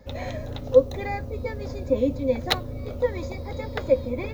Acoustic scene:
car